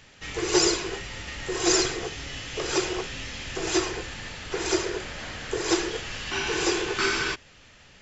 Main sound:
slide rail